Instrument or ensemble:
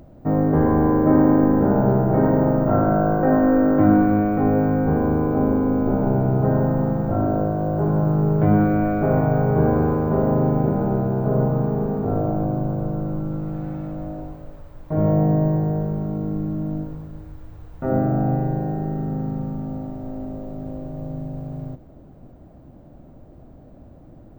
solo piano